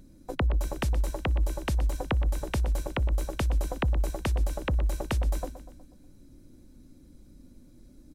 Trance beat with deep bassline
This is a short loop with a deep bassline and a good psy trance kick.
bass, bassline, beat, club, dance, deep, drum, electro, electronic, hard, house, kick, loop, progressive, psy, rave, techno, trance